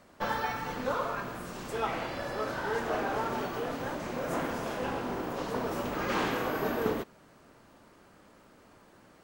bowling alley small pin medium crowd2
bowling alley small pin medium crowd
crowd, bowling, small, alley, pin, medium